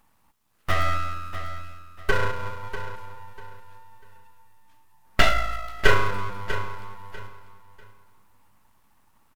Piano strings 2
These sounds are from new strings not yet at nominal tension, I move the tuning key plucking. Plus some noise coming from the key.